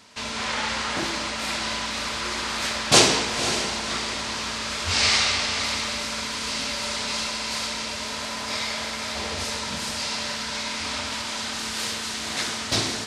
georgia informationcenter stall
The acoustically interesting bathroom inside the Georiga Visitor Center recorded with DS-40 and edited in Wavosaur.
road-trip, field-recording